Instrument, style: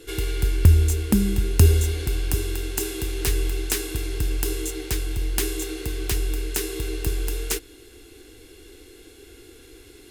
drum kit, latin